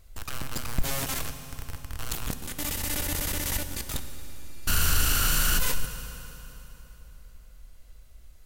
created by importing raw data into sony sound forge and then re-exporting as an audio file.
clicks, data, glitches, harsh, raw